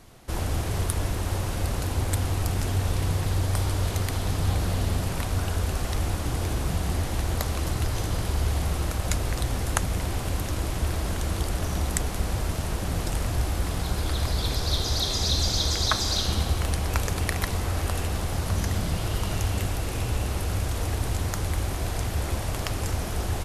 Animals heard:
Ovenbird